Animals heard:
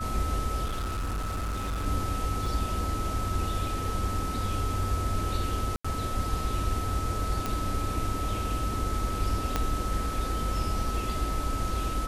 Red-eyed Vireo